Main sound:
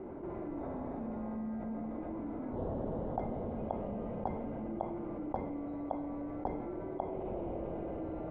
valve